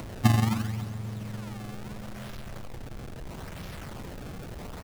tom - Gretsch Cat Maple 10 - buzz - 1
Gretsch Catalina Maple tom. 10 inch.
10, drums, gretsch, high, maple, tom